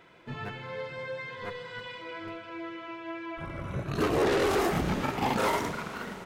SemiQ intro 12
This sound is part of a mini pack sounds could be used for intros outros for you tube videos and other projects.
intros, delay, introduction, sound-design, soundscape, sound, sound-effect, pad, sci-fi, sfx, experimental, soundeffect, fx, effect